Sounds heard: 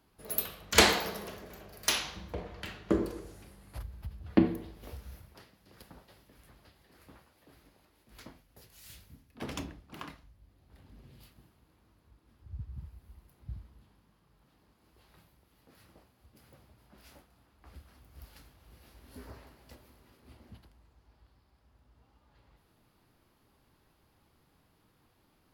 door open close, footsteps, keychain, window open close